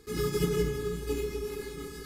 Square wave rising from A to slightly sharp with some modulation thrown in rendered in Cooldedit 96. Processed with various transforms including, distortions, delays, reverbs, reverses, flangers, envelope filters, etc.
synthesis, synthetic, synth, wave, digital, square, synthesizer